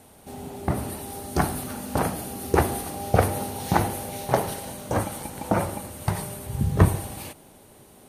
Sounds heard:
footsteps